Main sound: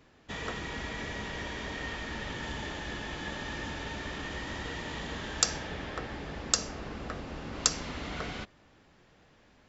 valve